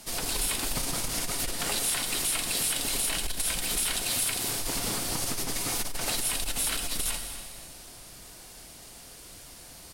Microchip Sorting Testing
Automated testing and sorting of microchips. Recorded with Tascam DR-40, internal mics.
factory, microchips, sorting